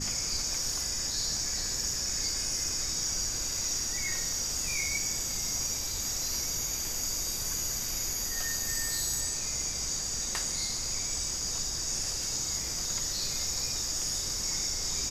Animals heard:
Hauxwell's Thrush, Little Tinamou, unidentified bird